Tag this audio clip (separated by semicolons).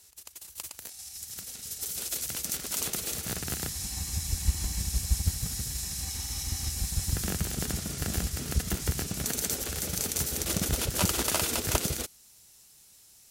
flock; granular